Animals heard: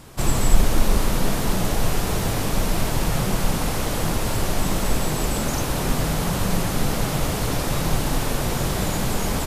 Golden-crowned Kinglet